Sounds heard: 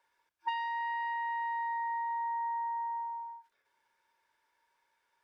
wind instrument and woodwind instrument, musical instrument, music